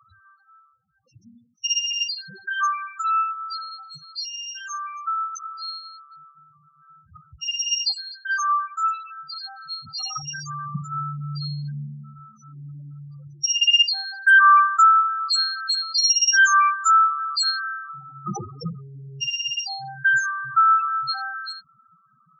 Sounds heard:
door open close, light switch, phone ringing, window open close